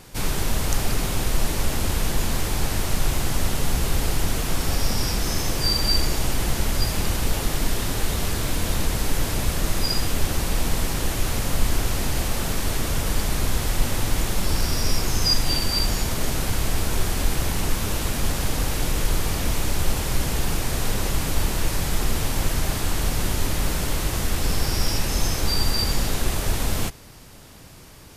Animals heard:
Black-throated Green Warbler